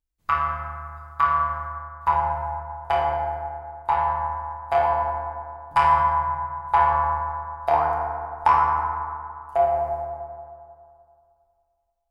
Jaw Harp
Cartoon boing sounds.
Recorded with Zoom H4n
jaw, funny, jew, silly, mouth, bounce, cartoon, twang, boing, harp